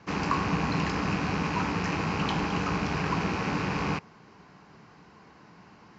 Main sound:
pump